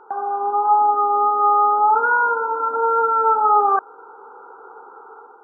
mystical singing 1
scifi, mystical, siren, singing, processed, fantasy